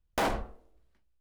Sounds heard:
explosion